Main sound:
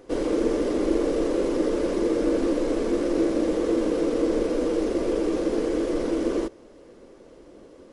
wind